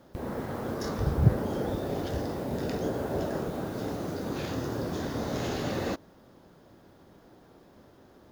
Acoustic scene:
residential area